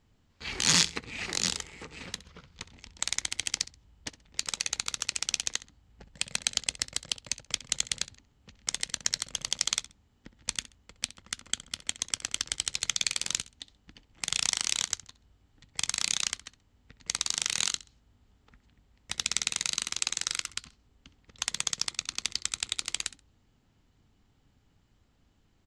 Small Mechanism, Switch, Stretch,Manual Servo, Plastic Ratchet.